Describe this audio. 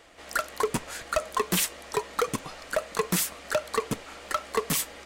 hollow clop beatbox
similar to block click sound
clop, dare-19